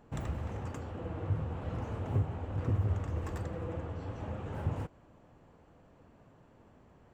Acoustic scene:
bus